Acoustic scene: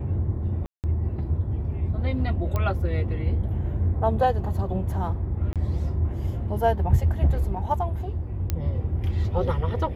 car